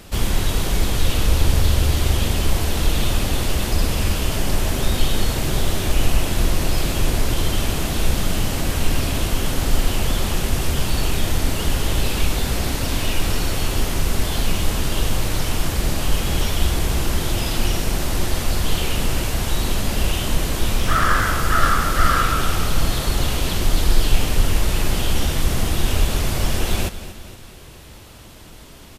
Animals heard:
American Crow, Black-throated Green Warbler, Ovenbird, Red-eyed Vireo